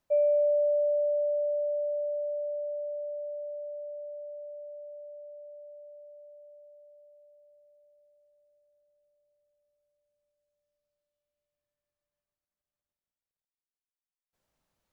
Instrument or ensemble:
vibraphone